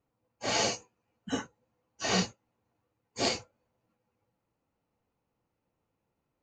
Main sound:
sniff